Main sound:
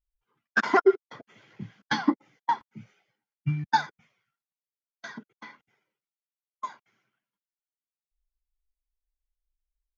cough